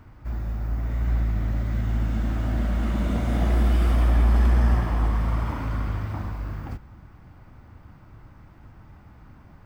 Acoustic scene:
residential area